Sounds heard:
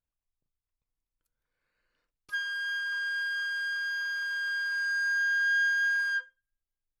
wind instrument and woodwind instrument, musical instrument, music